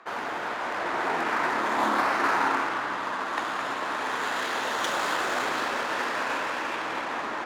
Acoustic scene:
street